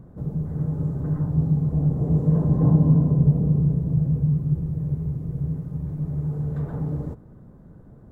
GGB 0303 suspender NE10NW
Contact mic recording of the Golden Gate Bridge in San Francisco, CA, USA at NE suspender cluster 10, NW cable. Recorded February 26, 2011 using a Sony PCM-D50 recorder with Schertler DYN-E-SET wired mic attached to the cable with putty.